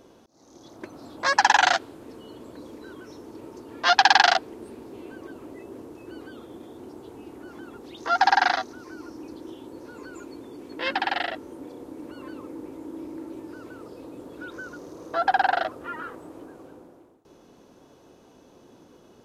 ag27jan2011t05
Recorded January 27th, 2011, just after sunset.